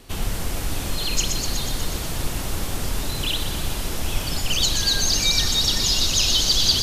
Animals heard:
Hermit Thrush, Indigo Bunting, Red-eyed Vireo